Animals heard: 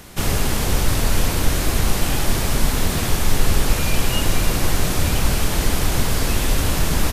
Hermit Thrush, Red-eyed Vireo